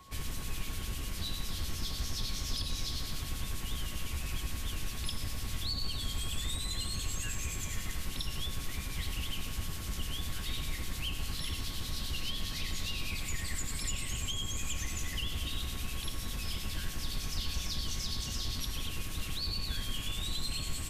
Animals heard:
Black-and-white Warbler, Eastern Wood pewee, Ovenbird, Red-eyed Vireo, Rose-breasted Grosbeak